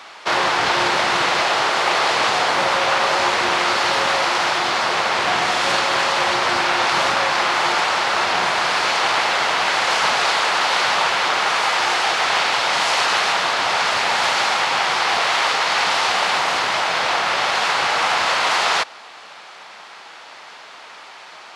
06.Mealt-Falls
Recording of the Mealt Falls (waterfall falling into the see from high cliffs on North Skye). Sound of the falls and sea underneath combined with haunting piping of wind entering the railing surrounding the viewpoint.